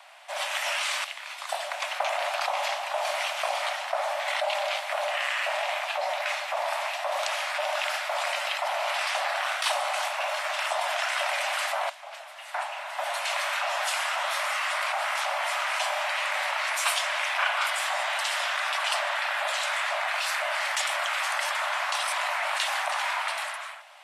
high-heels 100510
10.05.2010: about 23.30. High-heels sound. A little underground on the Towarowa street, near of the Drweckich Park, Wilda district, Poznan, Poland.
more on:
poznan, woman, underground, field-recording, night, high-heels, steps